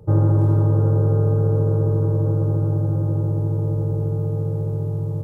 Loud 3 cymbally
A loud gong strike akin to a cymbal
Cymbal, Gong-strike, Loud, Sample